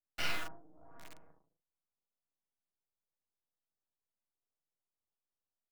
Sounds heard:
hi-hat, cymbal, percussion, musical instrument, music